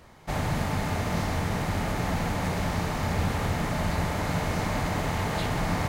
20100307.city.blackbird
Blackbird singing at dawn (or was it the dead of night?), on top of a roof, plus distant traffic rumble. Recorded on a chilly sunday morning near Gran Via (Madrid, Spain). Olympus LS10 internal mics